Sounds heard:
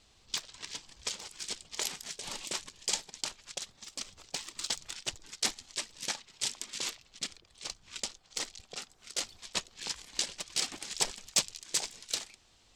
run